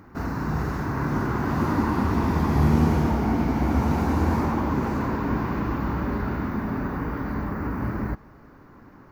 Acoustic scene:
street